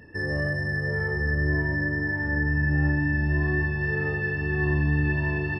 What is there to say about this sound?
SOUND NOISE SCAPE / DRONE created with 30 sec fragments of The NANO studio SYNTH in a specific chord line , endless random played in SOUNDSCAPE creator 1.3
1, CREATOR, DRONE, NANOSTUDIO, NOISESCAPE